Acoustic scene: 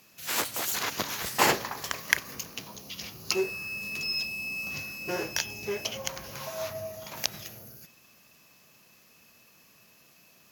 elevator